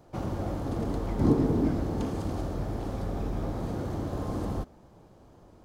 These recordings were made at the annual "Tag der Sachsen" (Saxony Fair) in Freiberg. Recordings were done on the main market square (Obermarkt), where a local radio station had set up a large stage for concerts and other events.
Recording was done with a Zoom H2, mics at 90° dispersion.
This is the early morning after the event, at about 7.30, stage hands are taking down the rigging, workers are clearing away trash and loading trucks. During the recording, someone starts working with a leaf blower.